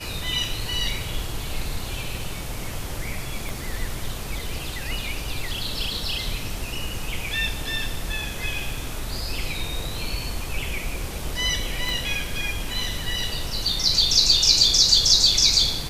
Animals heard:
American Robin, Blue Jay, Eastern Wood pewee, Mourning Warbler, Ovenbird, Pine Warbler, Rose-breasted Grosbeak